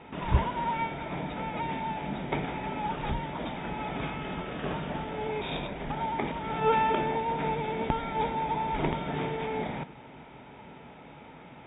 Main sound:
mosquito